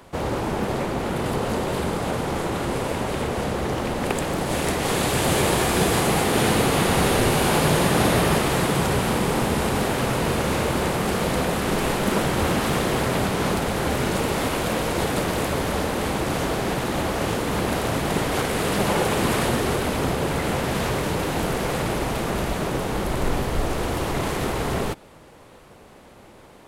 Mar desde la escollera de costado
Mar con turbulencia mediana, tomado de costado.
Medium-swirl sea recorded from the side.
mar, ocean, sea